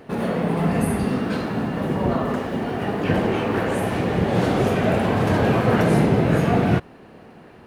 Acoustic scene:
subway station